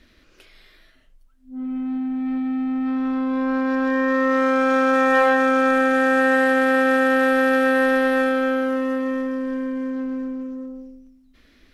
Flute - C4 - bad-dynamics
Part of the Good-sounds dataset of monophonic instrumental sounds.
instrument::flute
note::C
octave::4
midi note::48
good-sounds-id::202
Intentionally played as an example of bad-dynamics
C4, flute, good-sounds, multisample, neumann-U87, single-note